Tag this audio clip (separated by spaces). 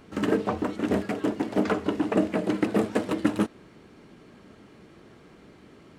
ciptagelar field-recording harvest jawa-barat rural sunda